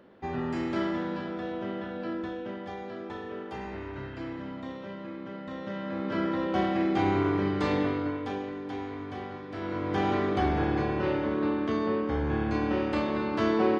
Piano 8 bar 140bpm *1
an 8 bar that could loop. Thought I'd record at 140 bpm and see if it could sneak into someones dubstep track